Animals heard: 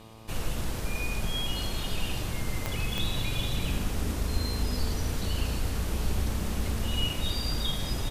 Hermit Thrush, Red-eyed Vireo